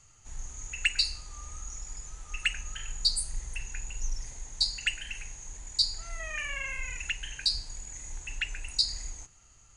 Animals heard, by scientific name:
Dendropsophus nanus, Leptodactylus podicipinus, Physalaemus albonotatus